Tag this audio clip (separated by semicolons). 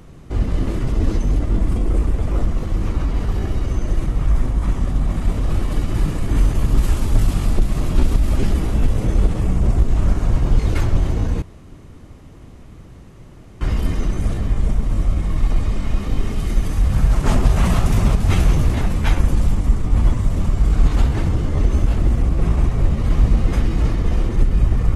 diesel-locomotive; railroad; train